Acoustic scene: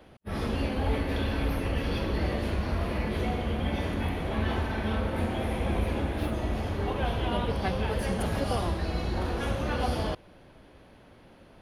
crowded indoor